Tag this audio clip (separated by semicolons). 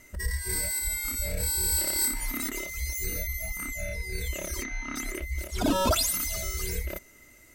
spaceship; signal; space; sci-fi; soundesign; commnication; computing; ufo; alien; radio; transmission; retro